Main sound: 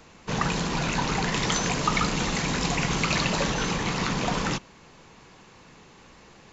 pump